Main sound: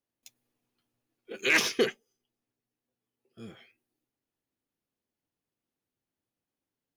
sneeze